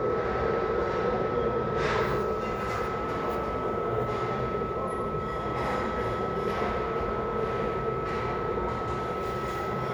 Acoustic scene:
restaurant